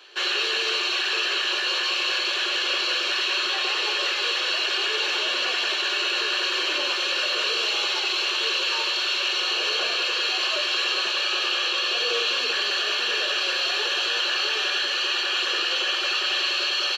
QFZ China Village Percussion
Recorded in the ancient village of Qing Feng Zhai, People's Republic of China.
ambience, Asia, bang, chao, China, Chinese, clang, clanging, culture, cymbal, cymbals, Feng-Shui, field-recording, metal, opera, percussion, performance, tiger, traditional, village, wind, Wuyi, Zhejiang